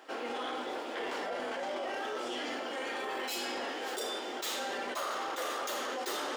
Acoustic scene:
cafe